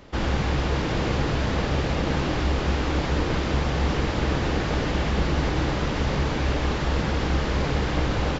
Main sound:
fan